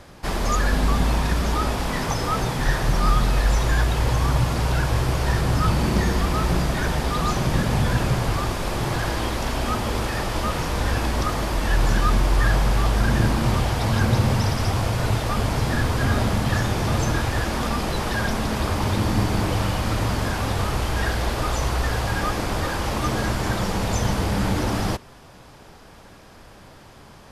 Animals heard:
Gray-cowled Wood-Rail